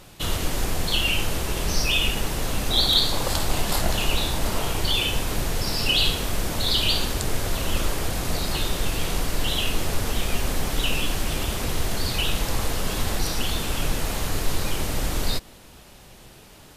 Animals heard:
Red-eyed Vireo